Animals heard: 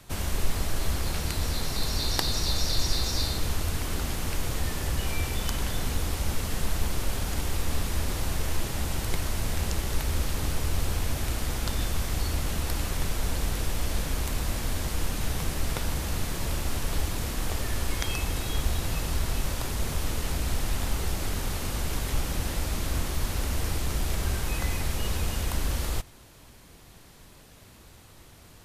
Hermit Thrush, Ovenbird